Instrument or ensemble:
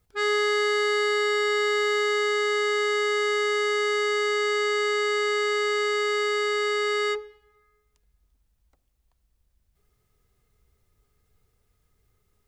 accordion